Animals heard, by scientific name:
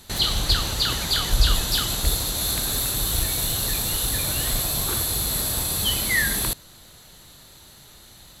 Neocicada hieroglyphica